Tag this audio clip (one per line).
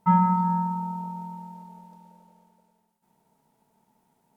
acoustic
asp-course
guitar
mediator
nylon-guitar
oneshot
single-notes
slide